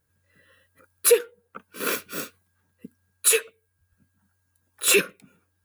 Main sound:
sneeze